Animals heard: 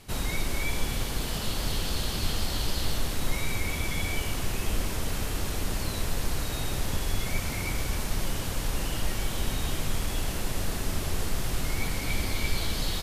Black-capped Chickadee, Ovenbird, Tufted Titmouse